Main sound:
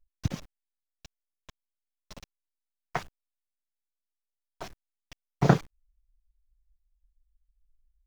cough